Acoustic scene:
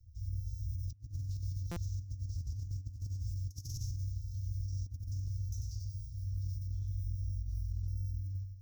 cafe